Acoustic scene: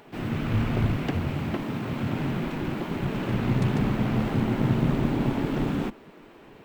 car